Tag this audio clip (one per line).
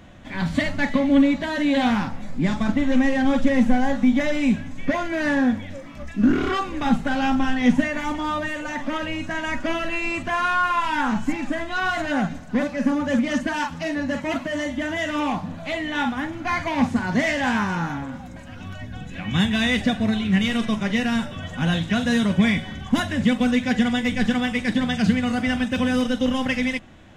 Coleo
Colombia
cowboy
rodeo